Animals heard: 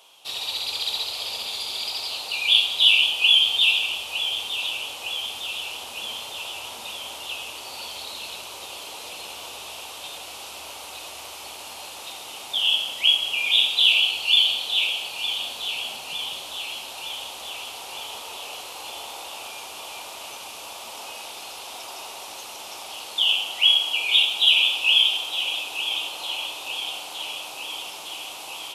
Hairy Woodpecker, Scarlet Tanager